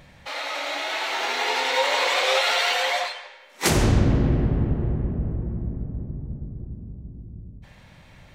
⇢ GREAT Fx Strings Riser Impact
Strings Riser Impact. Processed in Lmms by applying effects.
impact, orchestral, orchestral-riser, riser, riser-orchestral, strings-impact, strings-riser